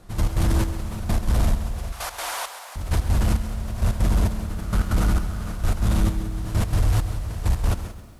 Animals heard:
unidentified bird